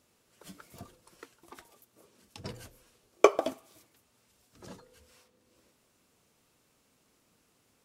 Assorted can foley
Food cans being handled
foley, dead-season